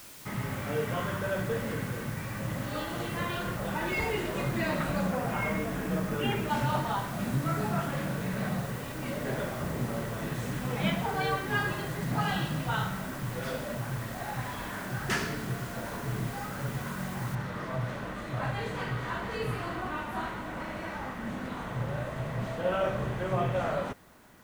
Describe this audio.
13092014 mostki las vegas restaurant 002
Fieldrecording made during field pilot reseach (Moving modernization
project conducted in the Department of Ethnology and Cultural
Anthropology at Adam Mickiewicz University in Poznan by Agata Stanisz and Waldemar Kuligowski). Soundscape of the Las Vegas restaurant in Mostki village. Recordist: Robert Rydzewski. Editor: Agata Stanisz